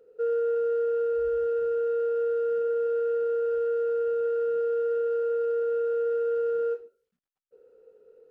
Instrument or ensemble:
renaissance organ